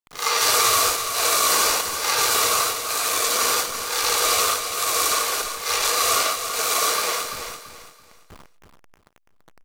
Griptape dragged across carpet
dragging the griptape side of a longboard against carpet floor